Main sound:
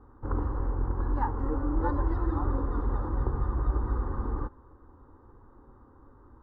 saxophone